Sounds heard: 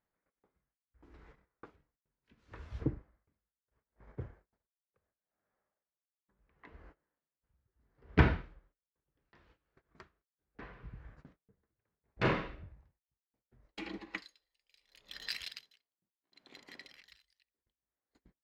footsteps, keychain, wardrobe drawer open close